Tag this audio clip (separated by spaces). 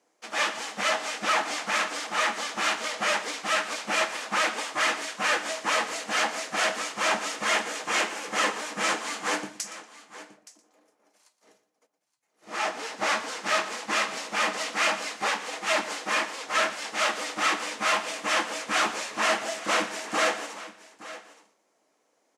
battery-drill block-plane building carpentry construction crosscut cutting drill drilling field-recording foley hand-tools joinery plane ripping saw sawing sfx sound sound-effects tape-measure tenon-saw tools wood-plane woodwork workshop